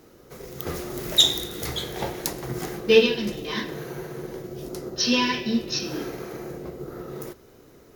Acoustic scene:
elevator